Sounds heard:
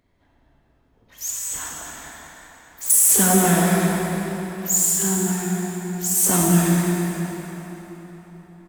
whispering, human voice